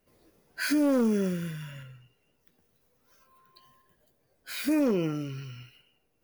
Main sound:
sigh